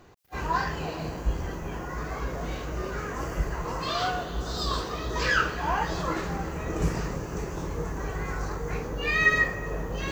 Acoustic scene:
residential area